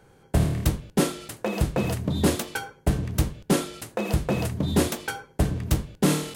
combination multi sample with vst slicex
beat, beats, breakbeat, breakbeats, drum, drum-loop, drumloop, drumloops, drums, hip, hiphop, hop, loop, loops, quantized, sample